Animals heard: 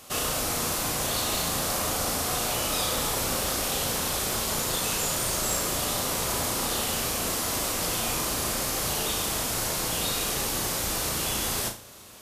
Blackburnian Warbler, Red-eyed Vireo, Yellow-bellied Sapsucker